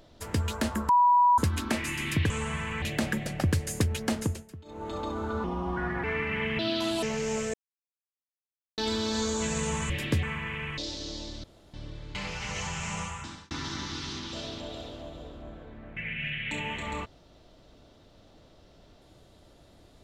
Meet The Fish (loop)
A short rhytmic loop made for a little unreleased demo game :)
fish, free, game, loop, meet, music, rhytmic, soundtrack